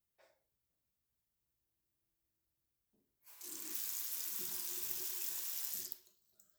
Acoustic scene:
restroom